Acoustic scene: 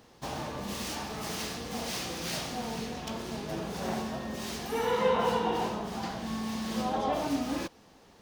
crowded indoor